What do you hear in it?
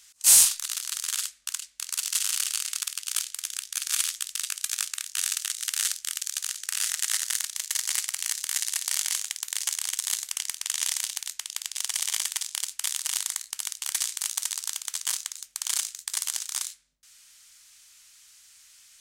strange sound nails on a plexi plate
Strange sound made with small nails falling slowly on a plate of Plexiglas. Crackling.
crackling, fizzy, strange